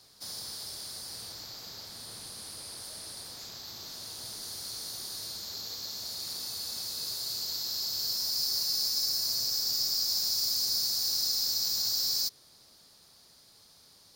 Crickets and cicadas | Nature | Late afternoon
Late afternoon in the interior of Minas Gerais, Brazil.
With crickets, cicadas and waterfalls in the background.
bird, insects, waterfalls, field-recording, birds, rural, cachoeiras, countryside, rio-acima, nature, brazil, crickets, forest, brasil, tangara, morning, minas-gerais, belo-horizonte, cicadas